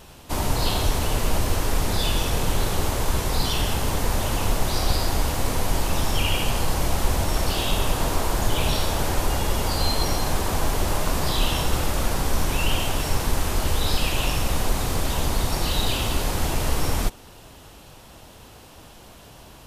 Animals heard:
Broad-winged Hawk, Ovenbird, Red-eyed Vireo